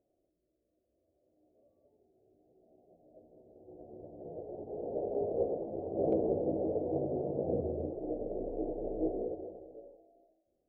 scifi starship
A sound created by processing random noises I recorded with a microphone. For me it sounds like a flying-by spaceship.
alien, ambient, engine, flyby, sci-fi, spaceship, starship